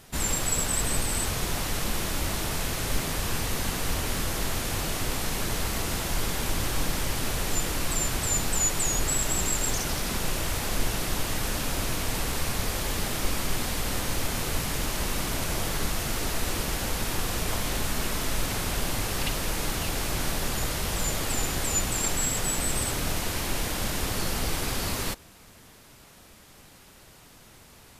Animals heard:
Golden-crowned Kinglet